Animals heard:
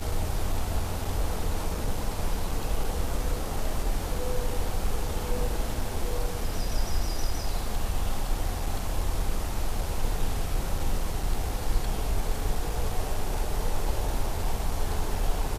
Mourning Dove, Yellow-rumped Warbler